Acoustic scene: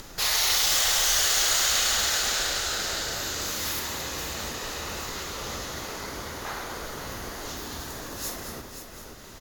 residential area